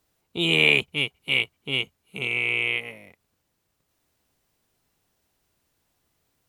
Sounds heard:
laughter, human voice